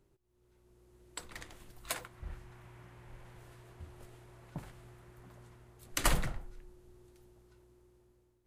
open door knob, step out, close door
Open the door with a somewhat rattly knob, step out, and close the door behind you.
Hear all of my packs here.
close, door, doorknob, knob, open, shut, slam